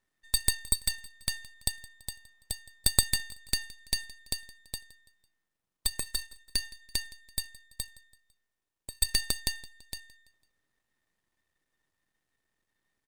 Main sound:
bell